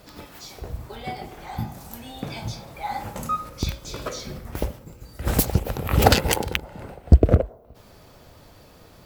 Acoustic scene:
elevator